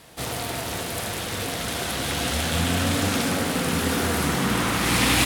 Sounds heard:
rain, water